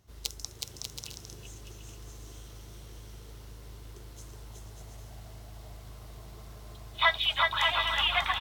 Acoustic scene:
car